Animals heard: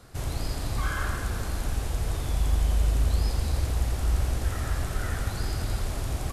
American Crow, Eastern Phoebe, Red-bellied Woodpecker